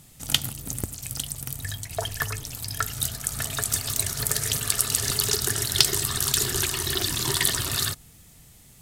Water from kitchentap